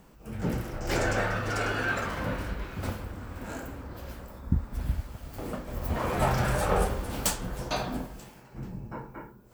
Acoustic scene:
elevator